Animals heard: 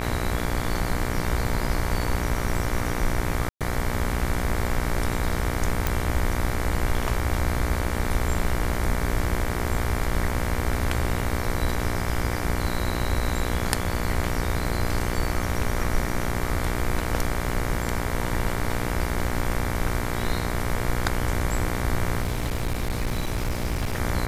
American Crow, Hermit Thrush, Winter Wren